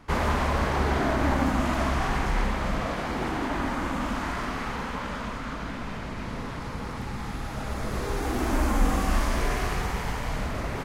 dual-carriageway
Cars and vans passing in both directions on a dual carriageway
Recorded with Tascam DR05
engine, road, field-recording, vehicle, street, driving, van, car, passing